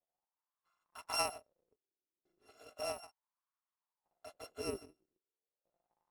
Middle Age - Female - Clearing Throat
I drank a Coke before recording and the result was a lot of throat clearing during my narration. These are all real / genuine attempts at clearing my throat.
phlegm, clearing, throat, ahem, female, middle-age, smoker, mucous